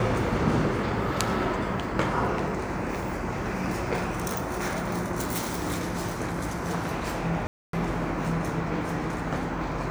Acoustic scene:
subway station